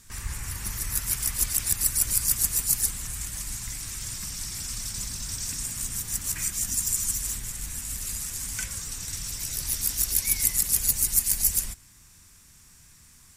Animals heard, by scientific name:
Pseudochorthippus parallelus